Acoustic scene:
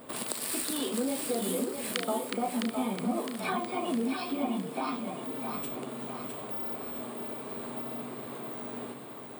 bus